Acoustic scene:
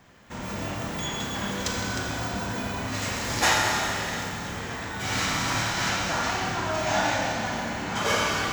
crowded indoor